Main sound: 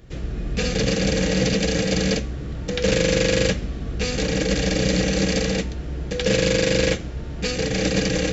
slide rail